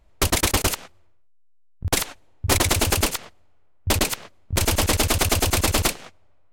shoot gun shooting shot weapon firing military warfare army war rifle attack pistol sniper shooter fire machinegun